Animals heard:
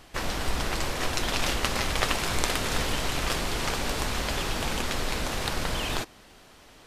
Red-eyed Vireo